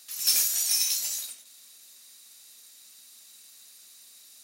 Digging Coins #3
metallic, metal, pieces, coins, glass, broken, agaxly